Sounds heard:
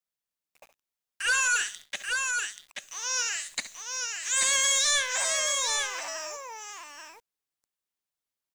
crying and sobbing, human voice